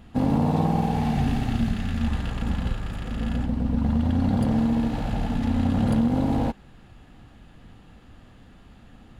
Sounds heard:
engine, car, motor vehicle (road), vehicle